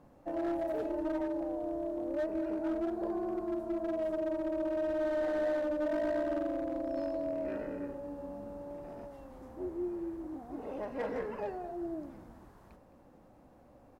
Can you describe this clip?
Short clip of 5 wolfs howl. Recorded with Zoom H1 build-in microphones.